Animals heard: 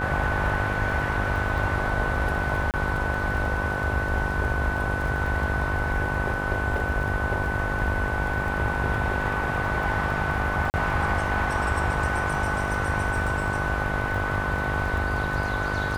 Downy Woodpecker, Ovenbird